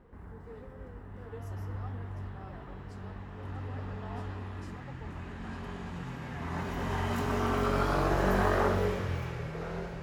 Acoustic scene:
residential area